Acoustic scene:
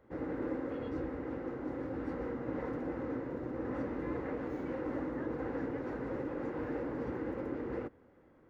subway